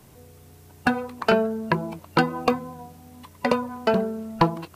Plucked Violin sequence from a loop
Taken from part of a looped piece I did last night via my iPad and a looper app, TF Looper. I played this on electric violin plugged in through an iRIg interface. The section was then pitched down in the app.